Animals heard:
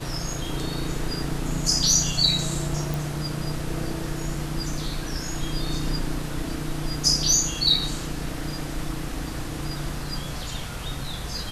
Orange-billed Nightingale-Thrush